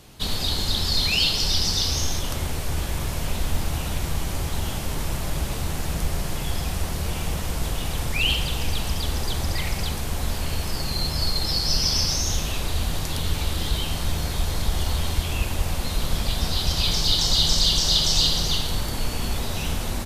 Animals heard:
Black-throated Blue Warbler, Black-throated Green Warbler, Eastern Wood pewee, Great Crested Flycatcher, Ovenbird, Red-eyed Vireo